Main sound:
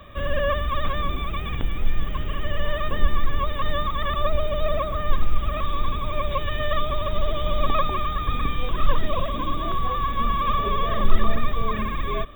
mosquito